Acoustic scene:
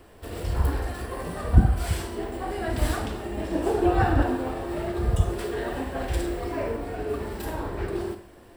crowded indoor